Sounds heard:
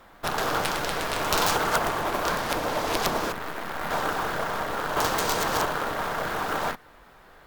wind